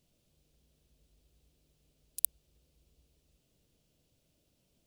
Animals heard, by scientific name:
Platycleis escalerai